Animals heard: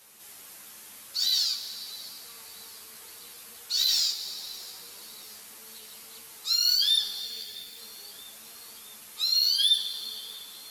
Eurasian Skylark, Hawaii Amakihi